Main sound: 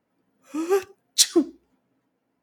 sneeze